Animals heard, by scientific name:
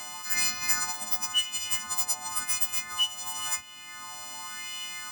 Platypedia putnami